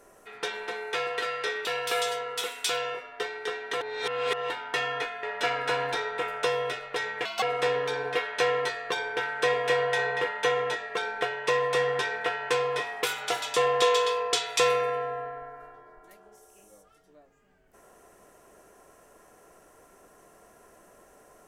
LS 32778 2 1 PH EthnicMusic
Traditional music performed by Igorot people.
I recorded this audio file in March 2015, in Tam-awan Village (Baguio, Philippines), while people from Igorot tribe were playing traditional music.(Close miking)
Thanks to all of them for their kind cooperation.
Recorder : Olympus LS-3 (internal microphone, TRESMIC off).
Field-recording, Baguio, ethnic, tribe, Igorot, instruments, native, percussion, tribal, Philippines, drums, Tam-awan, traditional, drum, gong, gongs, Ifugao, music